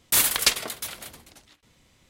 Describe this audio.
Kicking metal fence
a kick against a sloppy built metal fence